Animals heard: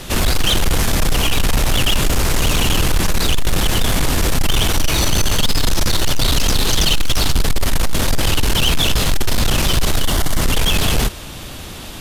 Black-throated Green Warbler, Ovenbird, Red-eyed Vireo